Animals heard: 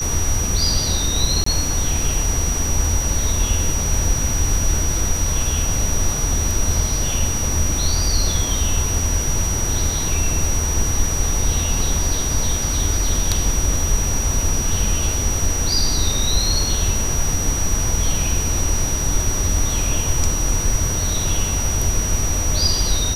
Eastern Wood pewee, Ovenbird, Red-eyed Vireo